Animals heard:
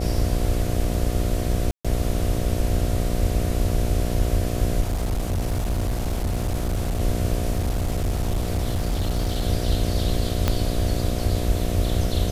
Black-throated Green Warbler, Ovenbird